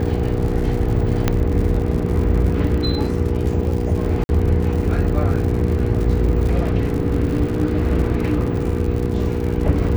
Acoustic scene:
bus